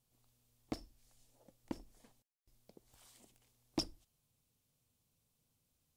shoes squeaking on a tile floor